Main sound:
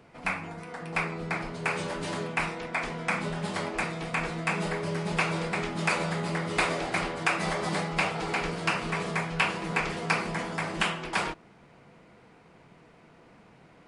guitar